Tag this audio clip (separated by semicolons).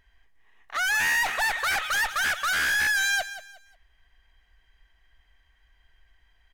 giggle; female; laughing; laugh